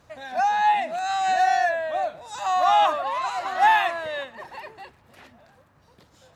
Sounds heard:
cheering, human group actions